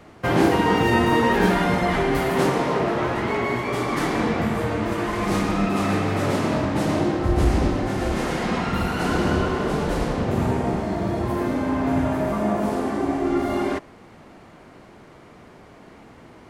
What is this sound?
Tuning at Couch
Tuning from two bands rehearsing at the Couch building, which hosts the School of Music at Georgia Tech, Atlanta, GA, USA. Recorded from the corridor of the second floor while two bands in two different rooms are rehearsing with their doors open. Recorded on November 3, 2016, with a Zoom H1 Handy Recorder.
dissonance, field-recording